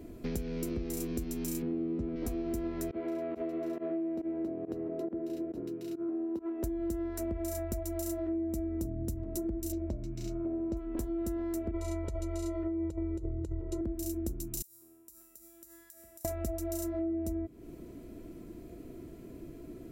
Atmospheric eerie song
This song is perfect for suspense and creepy projects
music, Scary, song